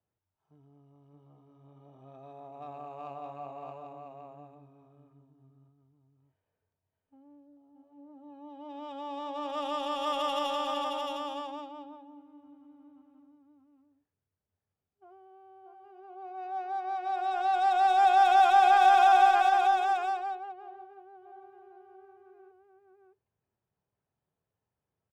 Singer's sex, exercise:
male, long tones